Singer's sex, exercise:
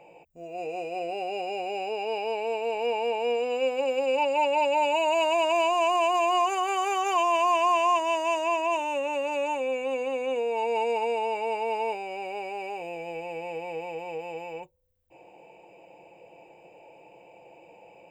male, scales